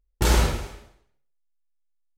Small Explosion
bang, boom, explosion, explosive